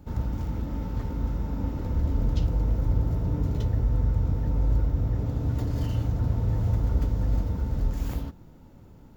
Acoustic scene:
bus